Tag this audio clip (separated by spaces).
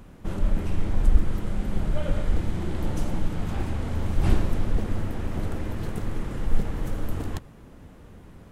soundwalk orsi milan massobrio isola